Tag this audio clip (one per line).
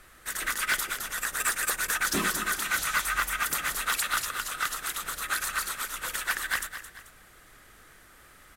Brussels
Sint